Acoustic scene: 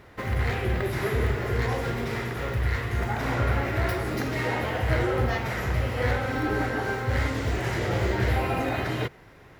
crowded indoor